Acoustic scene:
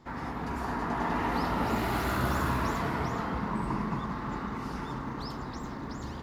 residential area